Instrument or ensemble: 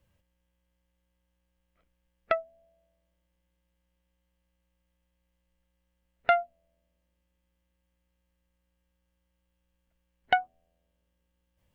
electric guitar